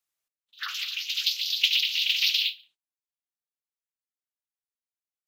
a possible other alien complaining about the food
alien, sf, space-ships, outerspace